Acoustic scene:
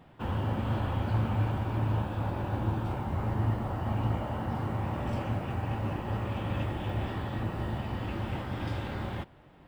residential area